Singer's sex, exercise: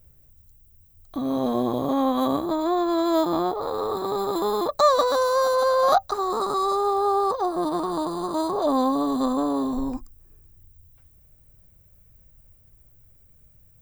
female, arpeggios